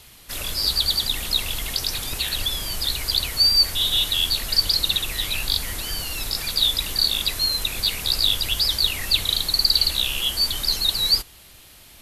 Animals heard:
Eurasian Skylark